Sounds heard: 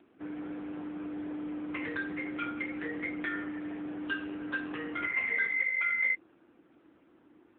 microwave, phone ringing